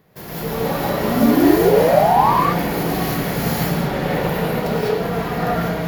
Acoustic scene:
subway station